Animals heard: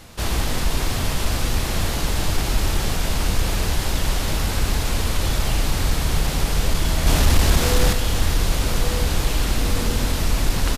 Blue-headed Vireo, Mourning Dove